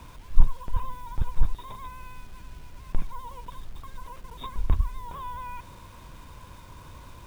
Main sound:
mosquito